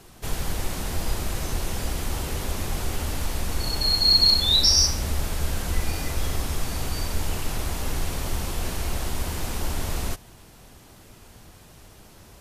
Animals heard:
Black-throated Green Warbler, Hermit Thrush